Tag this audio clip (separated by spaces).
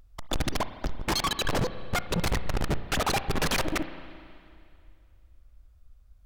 murderbreak core coleco glitch circuit-bent just-plain-mental bending rythmic-distortion experimental